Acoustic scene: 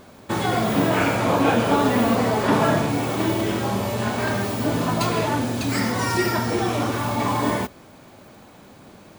crowded indoor